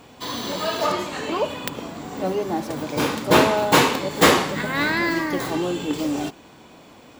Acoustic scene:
cafe